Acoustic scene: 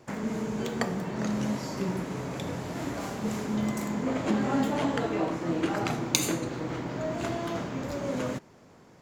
restaurant